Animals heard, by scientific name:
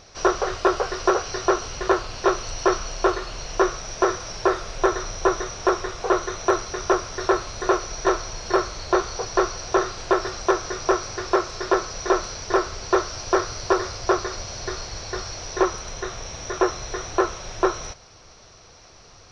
Boana faber